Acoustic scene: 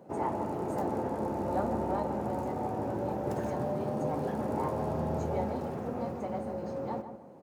bus